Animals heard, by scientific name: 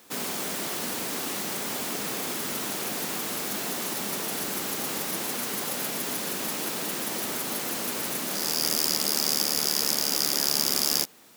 Stenobothrus rubicundulus